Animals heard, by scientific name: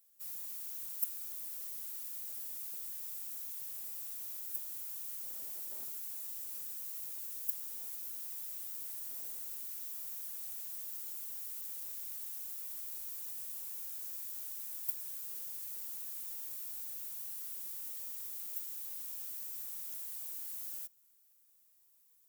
Poecilimon affinis